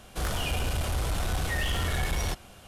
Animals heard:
Baltimore Oriole, Wood Thrush